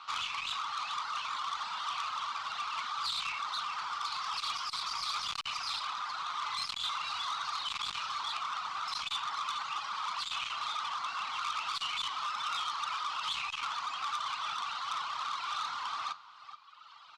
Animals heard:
Blackburnian Warbler, Ovenbird, Red-eyed Vireo